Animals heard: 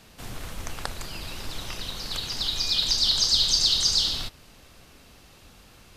Hermit Thrush, Ovenbird, Red-breasted Nuthatch, Scarlet Tanager